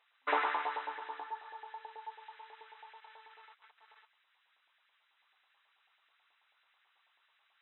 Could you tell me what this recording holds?
Suspense Orchestral Soundtrack - Hurricane
free, classical-music, timpani, strings, emotional, cinematic, suspense, music, film, epic, atmosphere, ambient, drama, orchestra, score, outro, violin, orchestral, hans-zimmer, misterbates, movie, best, sypmhonic, background, soundtrack, dramatic